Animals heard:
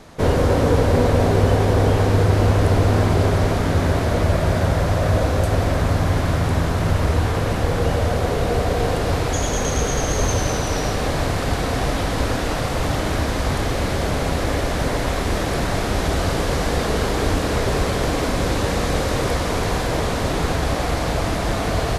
Downy Woodpecker